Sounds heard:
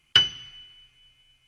piano, keyboard (musical), musical instrument, music